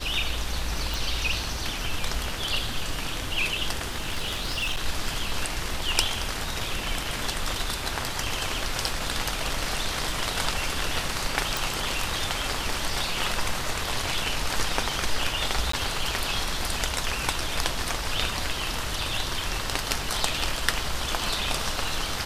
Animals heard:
Ovenbird, Red-eyed Vireo